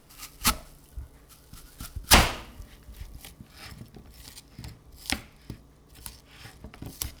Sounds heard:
domestic sounds and home sounds